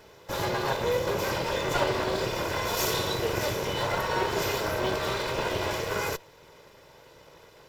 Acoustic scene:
crowded indoor